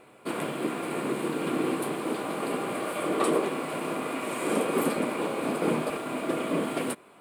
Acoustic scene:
subway